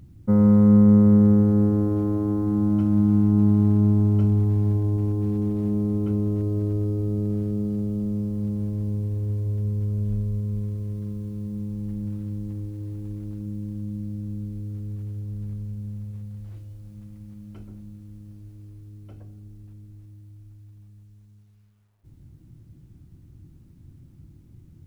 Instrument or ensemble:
grand piano